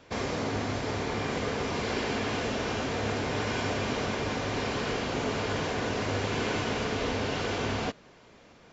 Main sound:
fan